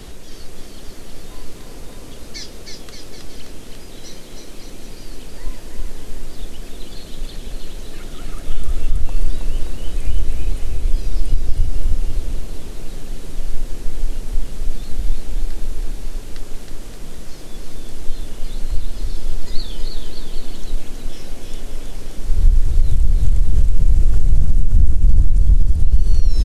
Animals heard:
Hawaii Amakihi, Hawaiian Hawk, House Finch, Red-billed Leiothrix